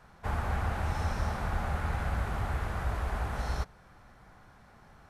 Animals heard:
Gray Catbird